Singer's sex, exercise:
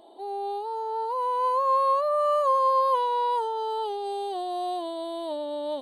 female, scales